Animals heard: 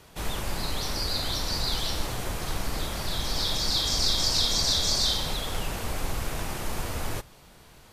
Blue-headed Vireo, Common Yellowthroat, Ovenbird